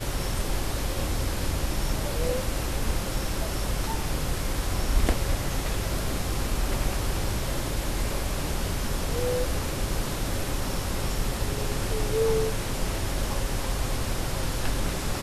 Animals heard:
White-tipped Dove